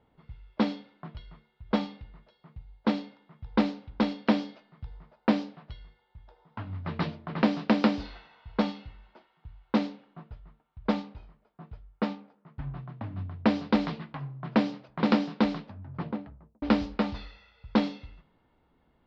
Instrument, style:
drum kit, rock